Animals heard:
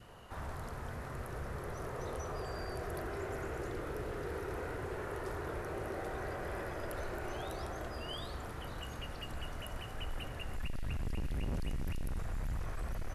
Northern Cardinal, Song Sparrow